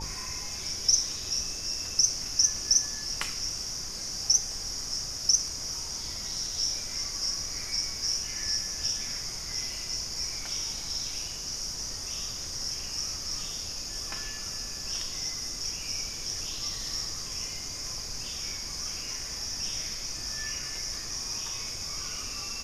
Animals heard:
Buff-breasted Wren, Dusky-capped Greenlet, Gray Antbird, Hauxwell's Thrush, Screaming Piha